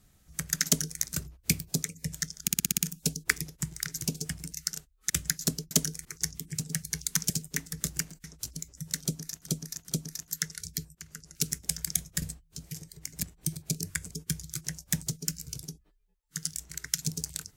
Typing on a iMac keyboard. Recorded with a Zoom H5.